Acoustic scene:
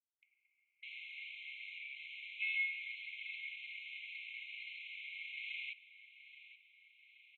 residential area